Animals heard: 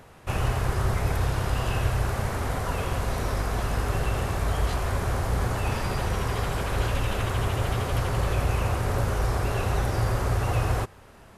Baltimore Oriole